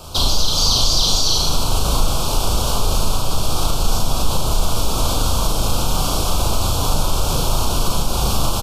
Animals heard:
Ovenbird